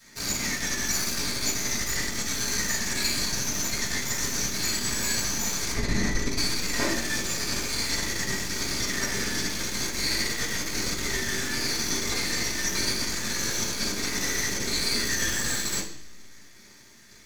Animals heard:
Cinnamon-throated Woodcreeper